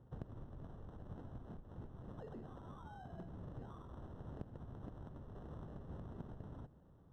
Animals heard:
Black-throated Green Warbler, Eastern Wood pewee, Red-winged Blackbird